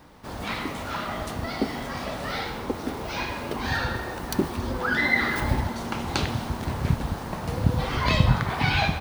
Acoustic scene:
residential area